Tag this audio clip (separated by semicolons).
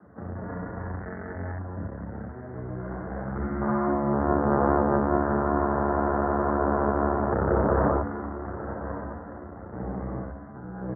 buffer; noise; sound; synth